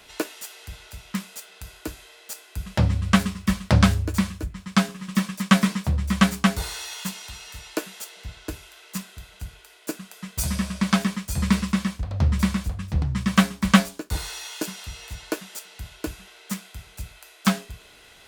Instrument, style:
drum kit, latin